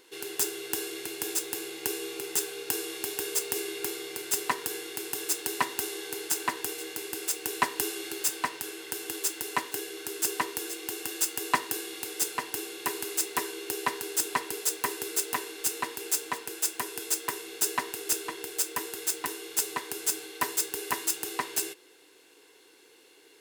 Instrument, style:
drum kit, afrocuban